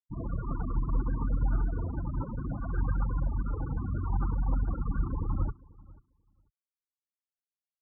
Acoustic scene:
residential area